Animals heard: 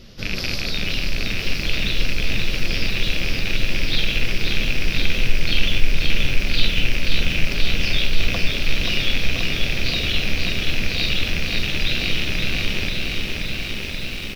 Red-eyed Vireo